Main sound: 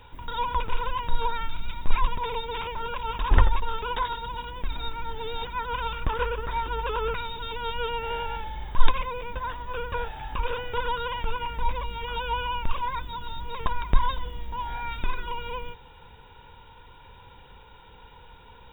mosquito